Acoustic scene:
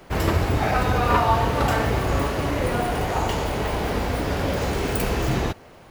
subway station